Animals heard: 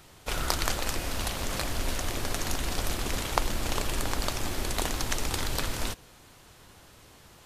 American Crow